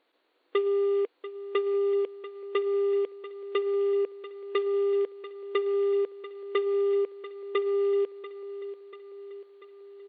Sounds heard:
telephone, alarm